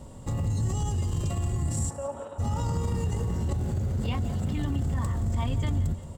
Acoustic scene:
car